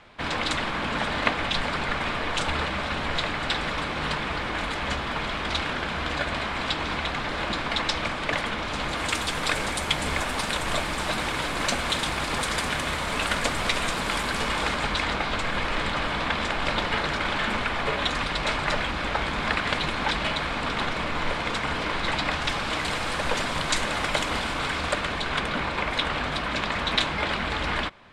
Rain during the night ambiance.